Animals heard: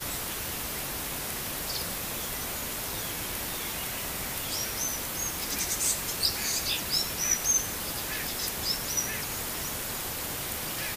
African Gray Flycatcher